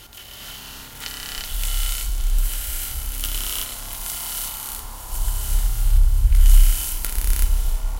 Glitch - steps
Walking on a rural village next to Castelo de Vide (Alentejo, Portugal). Field recording highly processed as a GLITCH Beat Loop. It was originally processed at 140 bpm, but it can be worked.
I've been using it in experimental electronic performances using a laptop with GIADA, and another one with ableton live.
svayam
experimental, footsteps, fx, glitch, pitch, processed